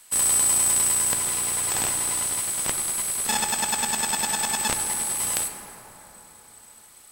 Phone pick up device stuck to various parts of digital camera during various functions, mostly zooming in and out, flash shots, memory card access.